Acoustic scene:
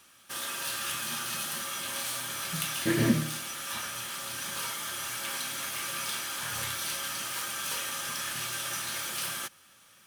restroom